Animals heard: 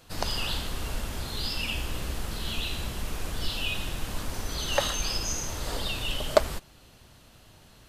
Black-throated Green Warbler, Red-eyed Vireo